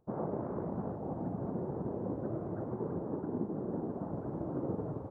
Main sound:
wind